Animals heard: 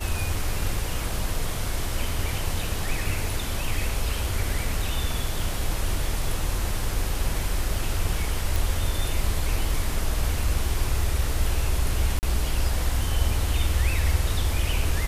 Black-headed Grosbeak